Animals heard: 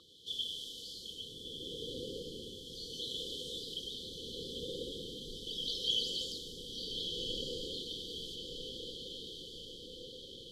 American Crow, Chestnut-sided Warbler, Red-eyed Vireo